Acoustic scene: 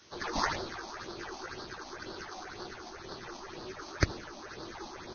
subway